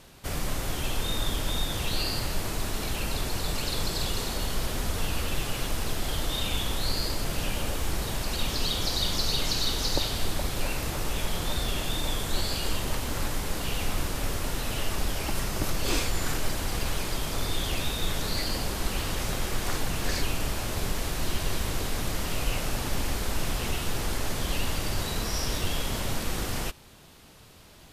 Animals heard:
Black-throated Blue Warbler, Black-throated Green Warbler, Ovenbird, Red-eyed Vireo